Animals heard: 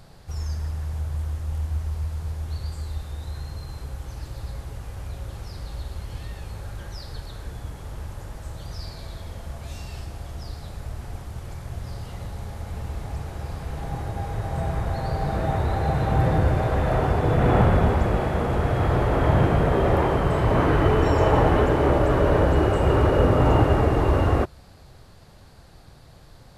American Goldfinch, American Robin, Eastern Wood-Pewee, Gray Catbird